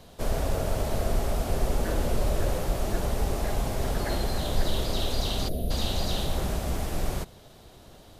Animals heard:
Ovenbird, Red-winged Blackbird